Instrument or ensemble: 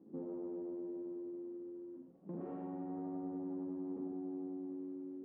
electric guitar